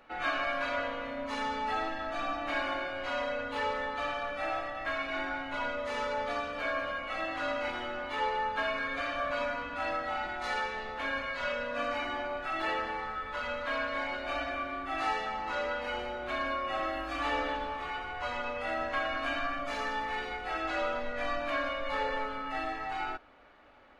Church Bells
Bell ringers practising in Marsden, West Yorkshire. Untreated audio. A long silence has been recorded after the bells stop to enable noise removal. There is a some barely audible, infrequent, traffic noise and there are a few barely audible footsteps.
Recorded on a Roland R05 with Wolf Windshield.
Bell-ringing, Church-Bells, Church, Marsden, Bells, West-Yorkshire